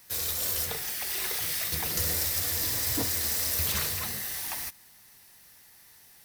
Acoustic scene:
kitchen